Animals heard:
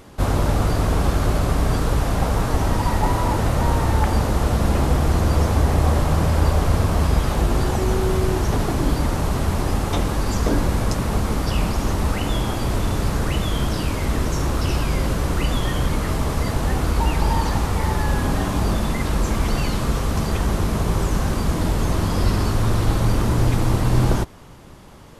Melodious Blackbird